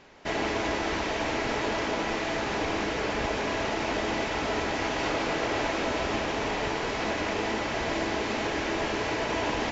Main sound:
fan